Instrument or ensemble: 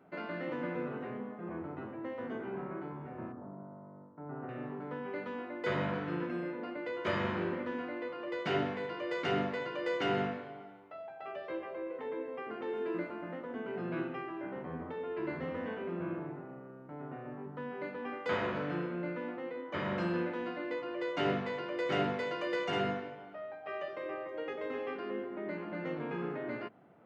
solo piano